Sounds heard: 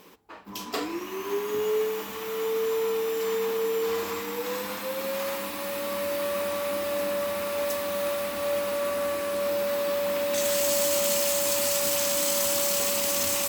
footsteps, running water, vacuum cleaner